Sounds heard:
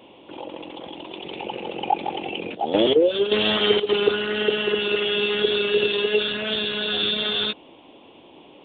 idling, sawing, accelerating and revving and vroom, engine, tools